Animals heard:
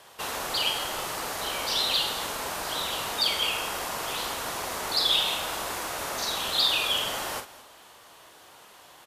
Red-eyed Vireo